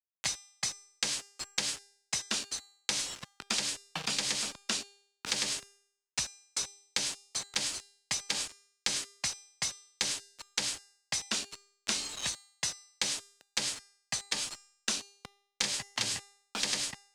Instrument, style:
drum kit, funk